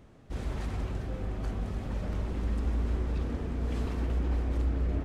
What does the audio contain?
Karakoy Neighborhood in Istanbul
Karakoy sounds by the seaside near dock stations, Istanbul
bosphorous, istanbul, karakoy, people, seaside, street